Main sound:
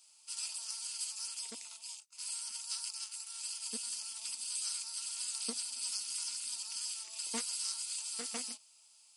insect buzz